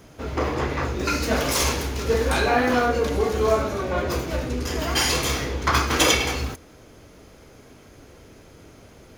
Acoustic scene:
restaurant